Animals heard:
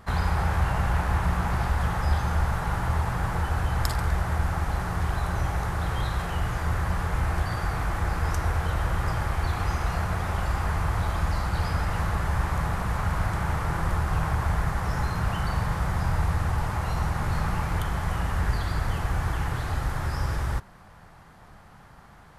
unidentified bird